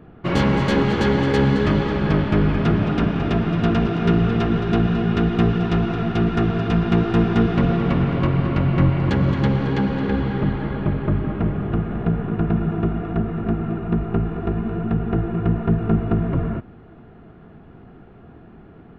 did this on keyboard on ableton live hope u like it :)